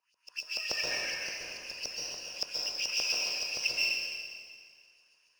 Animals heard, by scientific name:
Dendropsophus minutus, Dendropsophus nanus, Leptodactylus podicipinus, Physalaemus albonotatus, Scinax fuscovarius